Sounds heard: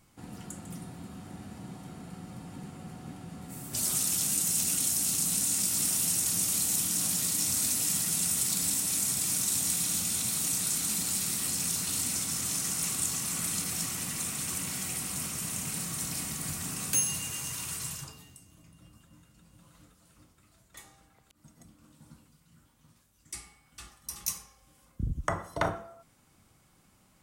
cutlery dishes, microwave, running water